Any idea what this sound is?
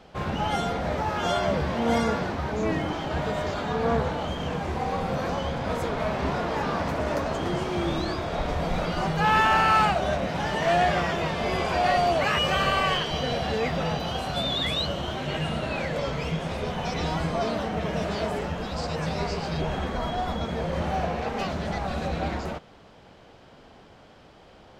people football argentina
People shouting in the streets of Buenos Aires 2014 on 2014 Mundial Football
Digital Micro Zoom H2